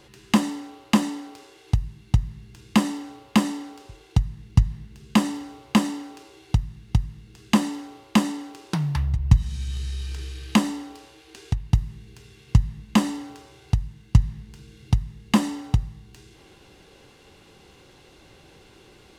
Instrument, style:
drum kit, rock